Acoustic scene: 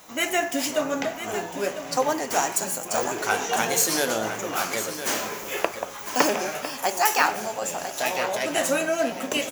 restaurant